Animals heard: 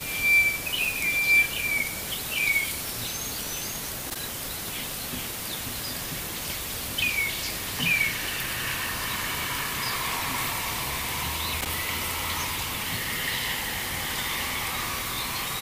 Spotted Morning-Thrush, Sulphur-breasted Bushshrike